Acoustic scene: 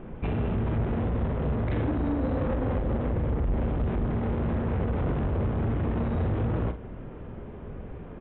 subway station